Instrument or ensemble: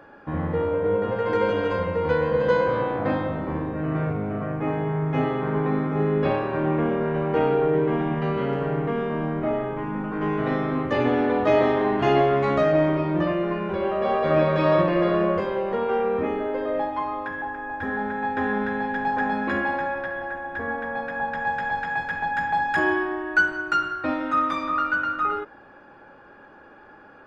solo piano